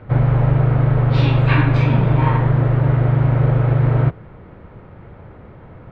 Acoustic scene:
elevator